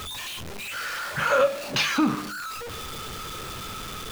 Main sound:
sneeze